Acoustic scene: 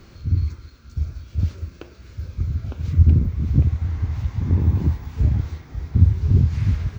residential area